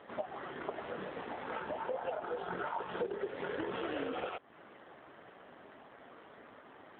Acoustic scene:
street